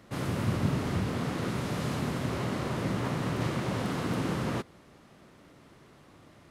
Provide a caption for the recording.
Wind, sea and boat engine. Recorded with a Zoom H1.